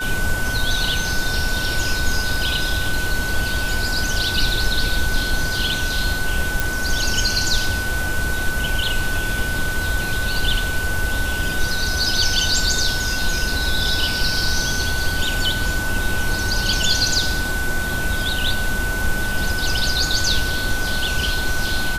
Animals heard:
Black-throated Blue Warbler, Chestnut-sided Warbler, Indigo Bunting, Ovenbird, Red-eyed Vireo, Yellow-rumped Warbler